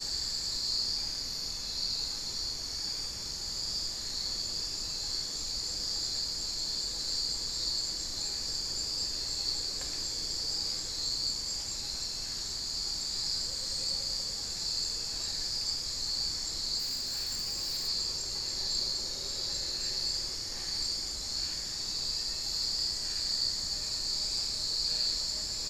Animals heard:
Amazonian Motmot, Black-faced Antthrush, Tawny-bellied Screech-Owl